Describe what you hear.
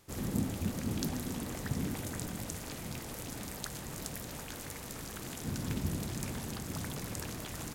Recorded with: Zoom H6 (XY Capsule)
Rain recording that was done underneath a corrugated iron roof at night.
lightning, shower, storm, thunderstorm